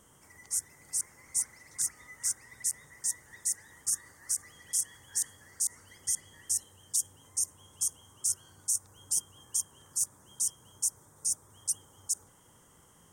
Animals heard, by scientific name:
Yoyetta repetens